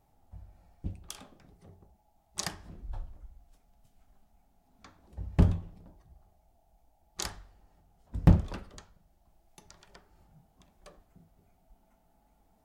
opening and closing a door.
door, interior-door, room-door